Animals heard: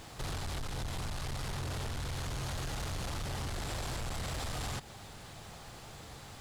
unidentified bird